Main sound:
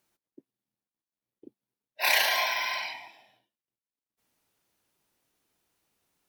sigh